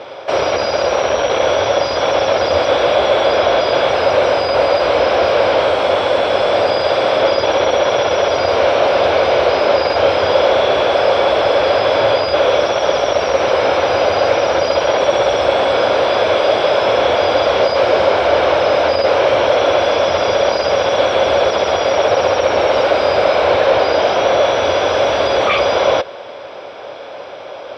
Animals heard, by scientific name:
Boana albomarginata